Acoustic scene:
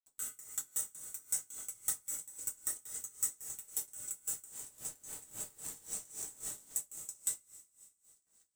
kitchen